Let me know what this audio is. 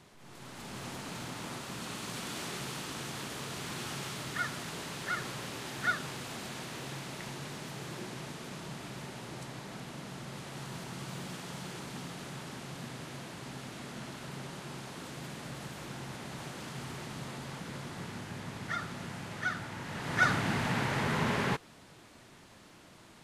bird calls leaves swirl wind blows and traffic passes
A bird calls as the wind blows through the trees and traffic passes. You can hear the leaves clattering on the concrete.